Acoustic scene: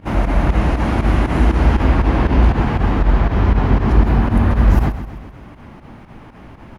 residential area